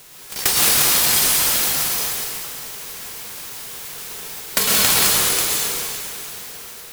Kuppi rikki / Porcelain cup, small coffee cup, falls and breaks on the floor
Posliinikuppi, pieni kahvikuppi, putoaa ja rikkoutuu lattialle pari kertaa.
Äänitetty / Rec: Analoginen nauha / Analog tape
Paikka/Place: Yle / Finland / Tehostearkisto, studio / Soundfx archive studio
Aika/Date: 13.09.1985